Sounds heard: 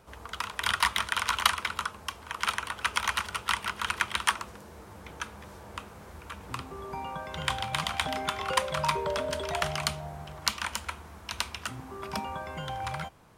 keyboard typing, phone ringing